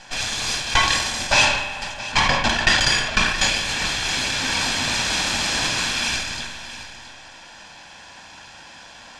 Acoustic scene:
kitchen